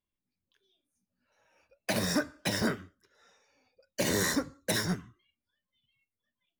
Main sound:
cough